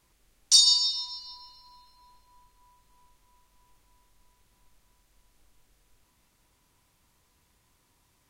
This version is 10% slower than the original. Edited in Audacity 1.3.5 beta
bell, bing, brass, ding